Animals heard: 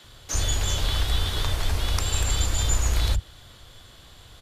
Black-capped Chickadee